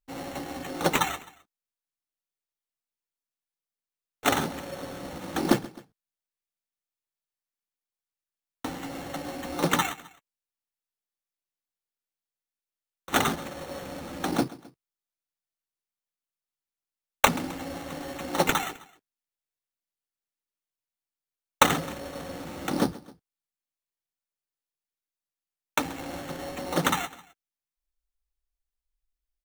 DVD Tray Open/Close